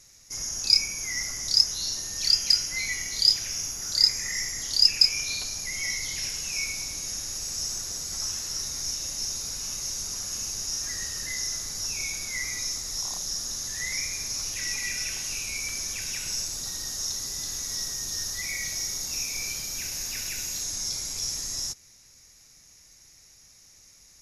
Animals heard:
Black-faced Antthrush, Buff-breasted Wren, Hauxwell's Thrush